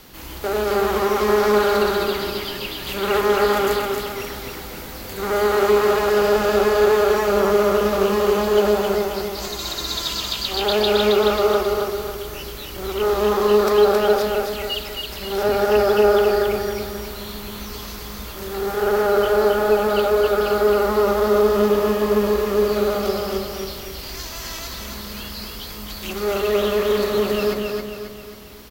Kimalainen pörrää kukassa, taustalla muut hyönteiset surisevat, pikkulintuja. Kesäinen niitty.
Paikka/Place: Suomi / Finland / Vihti, Hongisto
Aika/Date: 16.06.1993